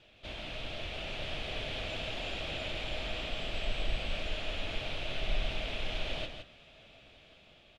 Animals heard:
Golden-crowned Kinglet